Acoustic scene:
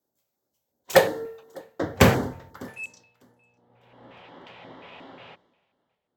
kitchen